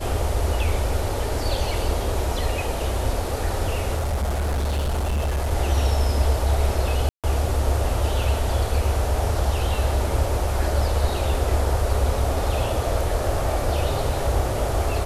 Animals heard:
Red-winged Blackbird, unidentified bird